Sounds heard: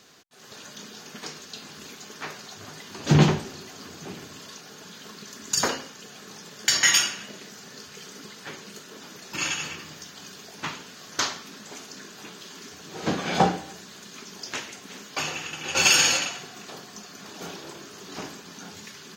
cutlery dishes, footsteps, running water, wardrobe drawer open close